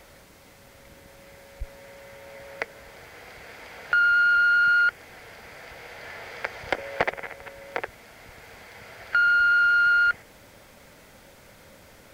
answering machine beeps clicks phone line hum april 95
Telephone static, clicks, beeps from answering machine. April 1995.
answering, beeps, machine, phone, telephone